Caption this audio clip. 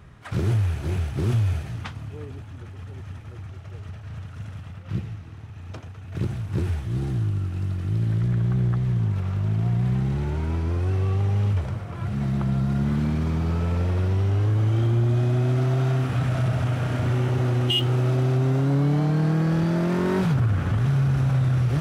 field recording of yamaha motorbike with sanken cs3e mic. Can't remember the model but was very powerful.